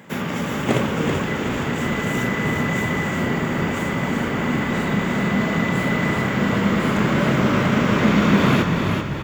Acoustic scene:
street